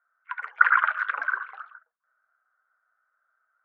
Water Paddle medsoft 009
Part of a collection of sounds of paddle strokes in the water, a series ranging from soft to heavy.
Recorded with a Zoom h4 in Okanagan, BC.
field-recording, river, zoomh4, lake, water, splash